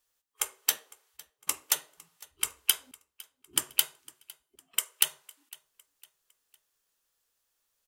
String-pull-lightswitch-severaltakes
A stereo recording of a string/cord-pull lightswitch being switched on and off several times
button, click, cord-switch, light-switch, press, short, stereo, string-pull, switch